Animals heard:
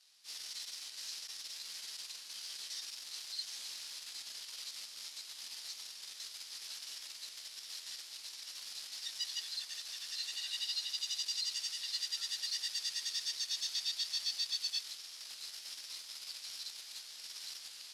Long-toed Lapwing